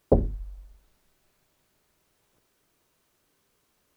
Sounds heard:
knock, wood, door, domestic sounds and home sounds